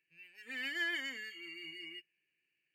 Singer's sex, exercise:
male, arpeggios